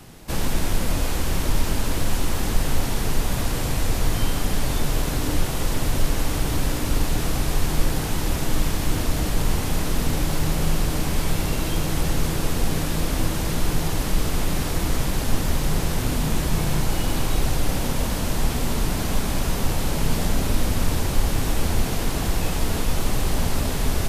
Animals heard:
Hermit Thrush